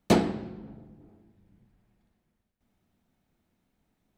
EQ'ed and processed C1000 recording of a metal trolly hits. I made various recordings around our workshop with the idea of creating my own industrial drum kit for a production of Frankenstein.
metal, percussive, hit, high, ting, pitch, drum, metallic, percussion